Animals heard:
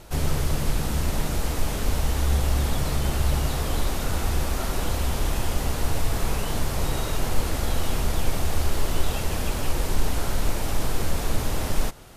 Purple Finch